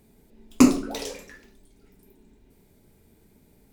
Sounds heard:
splash and splatter, liquid